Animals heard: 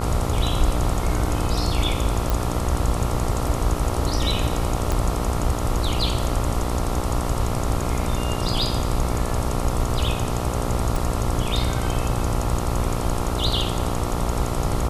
Red-eyed Vireo